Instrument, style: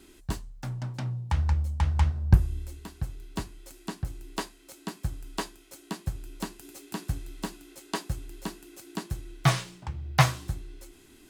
drum kit, latin